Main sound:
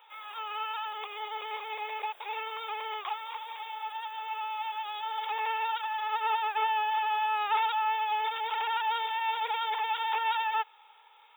mosquito